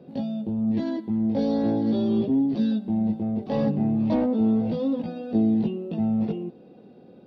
Guitar Jam 1 - Jump Alone
This is a quick piece I threw together. I did the solo and the rhythm in 2 separate recordings and then spliced them together. You can actually hear the time changes because I wasn't using a metronome, oops! Oh well it still sounds alright and as far as I know no one is giving me money for this so if you don't like it, tough. I used a Vox Tonelab LE on preset channel #25 ORANGE. My guitar is a Deluxe American Fender Stratocaster.
srv, guitar, jam, guitar-jam